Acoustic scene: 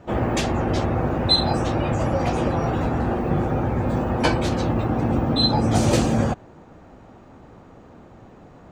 bus